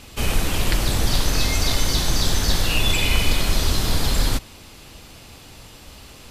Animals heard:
Ovenbird, Rose-breasted Grosbeak, Wood Thrush